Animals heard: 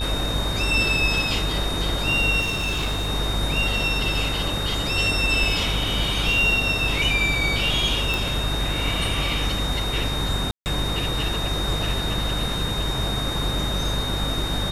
Yellow-headed Caracara